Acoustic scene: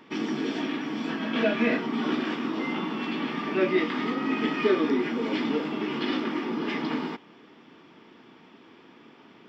park